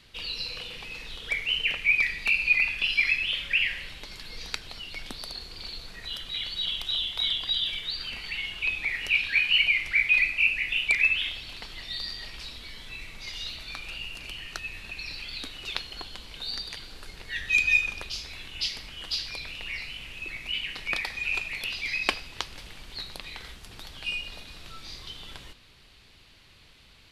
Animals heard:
Hawaii Amakihi, Iiwi, Red-billed Leiothrix